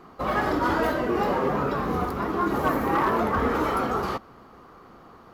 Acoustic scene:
restaurant